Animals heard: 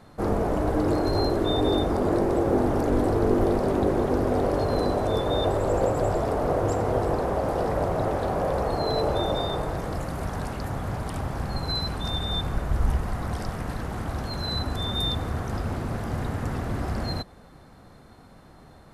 Black-capped Chickadee